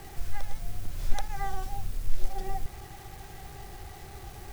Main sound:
mosquito